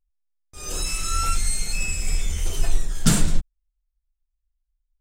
Squeaking doors
The sound of squeaky elevator doors closing
closing, Creak, door, Squeaking